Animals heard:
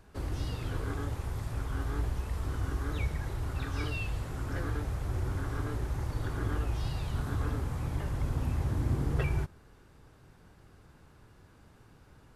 Gray Catbird